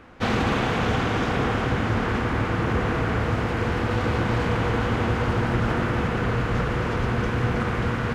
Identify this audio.
VEHMisc garbage truck collecting stuff tk SASSMKH8020
A truck arrives to pick up the garbage/recycling. It empties the bins and then drives away.
Microphones: Sennheiser MKH 8020 in SASS
Recorder: Sound Devices 702t
bang, city, crash, engine, field-recording, garbage, life, loud, metal, noise, street, truck, urban